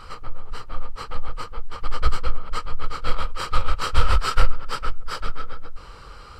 Panicked Breathing
breathing, creepy, disturbing, evil, ghost, ghostly, haunting, horror, panicked, panicked-breathing, scary